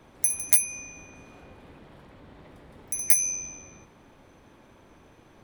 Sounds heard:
bicycle bell, alarm, bicycle, vehicle, bell